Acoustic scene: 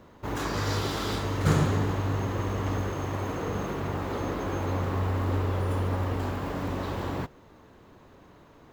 residential area